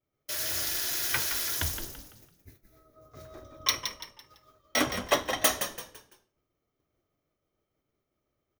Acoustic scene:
kitchen